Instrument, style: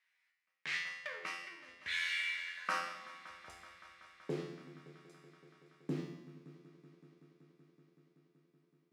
drum kit, rock